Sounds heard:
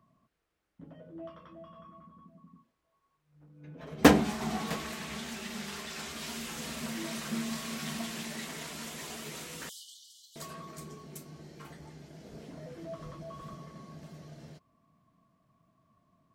phone ringing, running water, toilet flushing